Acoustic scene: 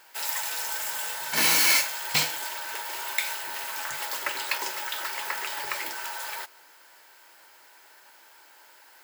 restroom